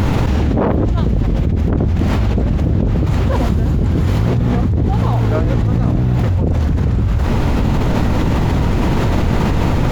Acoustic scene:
street